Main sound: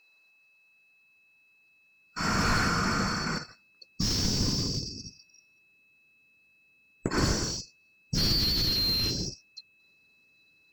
sigh